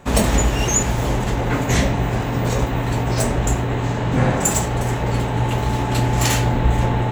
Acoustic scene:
elevator